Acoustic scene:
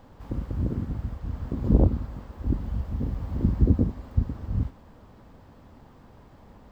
residential area